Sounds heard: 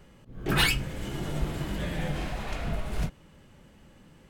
sliding door, door, domestic sounds and home sounds